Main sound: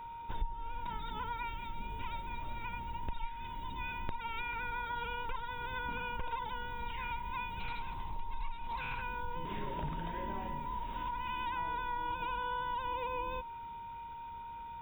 mosquito